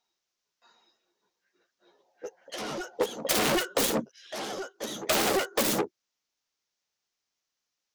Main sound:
cough